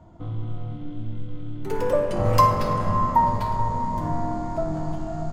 Piano Morte 1
Samples of a prepared piano recorded live to disk in Logic with electronic processing, subsequently edited in BIAS Peak.
detuned, digital-processing, electronic-processing, extended-piano, melodic-fragment, piano, prepared-piano, soundscape